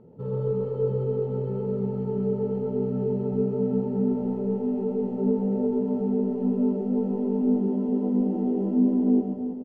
An ethereal sound made by processing female singing. Recording chain - Rode NT1-A (mic) - Sound Devices MixPre (preamp)
choir, vocal, synthetic-atmospheres, floating, female, ethereal, blurred, atmospheric, emotion, experimental, voice